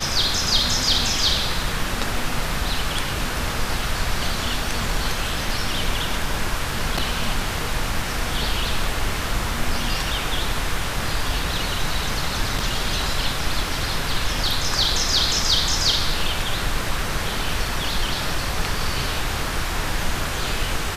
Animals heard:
Ovenbird, Red-eyed Vireo